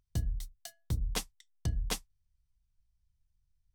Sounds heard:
drum kit, percussion, musical instrument, music